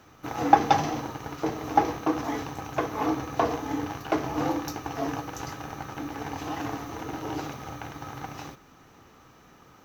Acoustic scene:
kitchen